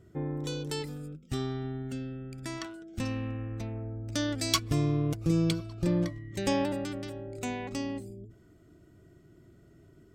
fragment of the wellknown traditional played (poorly) by yours truly on a guitar with nylon strings
guitar, nylon, strings